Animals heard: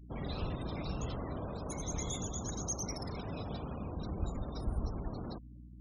Common Grackle, Downy Woodpecker, Red-winged Blackbird